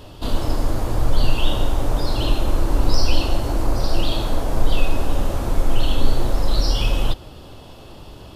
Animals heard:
Eastern Phoebe, Red-eyed Vireo, Scarlet Tanager